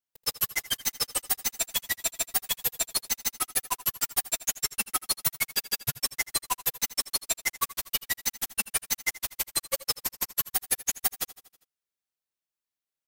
Metallic sound first granulated, then combfiltered, then waveshaped. Very resonant.